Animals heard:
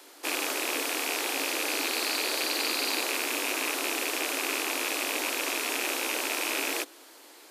Pine Warbler